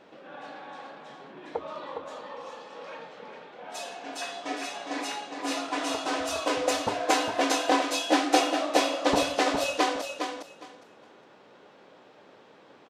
TRATADA190127 0787 torcida organizada 2
Radio Talk - Stadium - Recording - Soccer - Ambience
Ambience, Radio, Recording, Soccer, Stadium, Talk